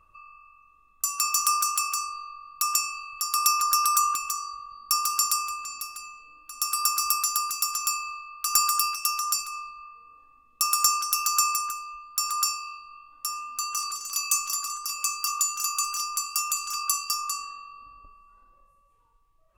Cow Goat Bell Vaca Carneiro Sino Polaco Bells
Sino, Cow, Carneiro, Bell, Goat, Vaca, Bells, Polaco